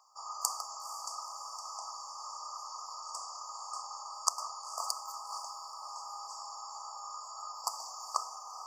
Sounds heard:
footsteps, vacuum cleaner